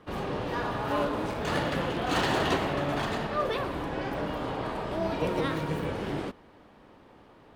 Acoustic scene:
crowded indoor